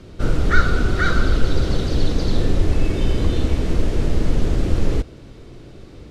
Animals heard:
American Crow, Hermit Thrush, Ovenbird